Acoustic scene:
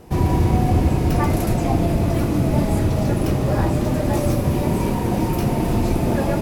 subway station